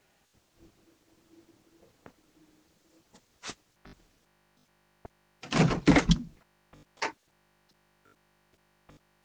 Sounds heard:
window open close